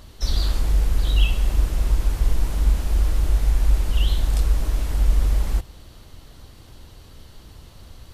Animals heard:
Canada Warbler, Red-eyed Vireo